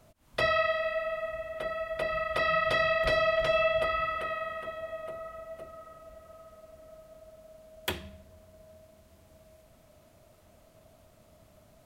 Detuned Piano Simple 4
series of broken piano recordings
made with zoom h4n
anxious, dark, destroyed, haunted, horror, macabre, untuned, upright-piano